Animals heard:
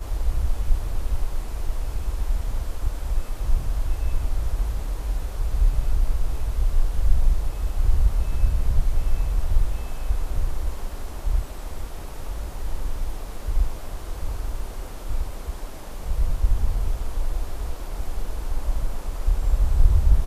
Golden-crowned Kinglet, Red-breasted Nuthatch